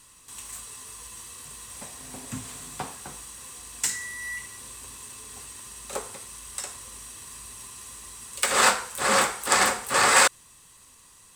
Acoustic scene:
kitchen